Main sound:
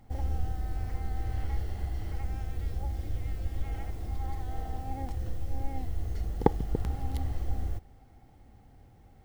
mosquito